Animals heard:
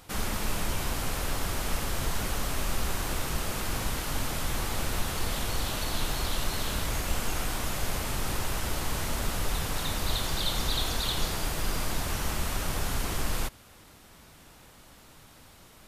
Black-throated Green Warbler, Blackburnian Warbler, Ovenbird